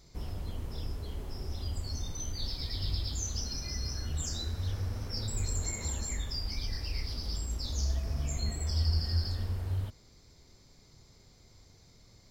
Around six in the morning of the twentysecond of may 2007 the first streetcar of that day is leaving. Accompanied by blackbirds, sparrows, a northern wren and other birds ass well as a scooter, a car and other urban things that make noise during the early morning. Recorded with an Edirol R09
traffic, street, field-recording, street-noise, nature